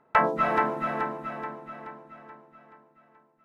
ASBS - House Chord 001
stab, ASBS, chord, samples, sound, house